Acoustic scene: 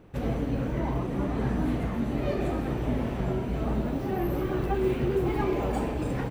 crowded indoor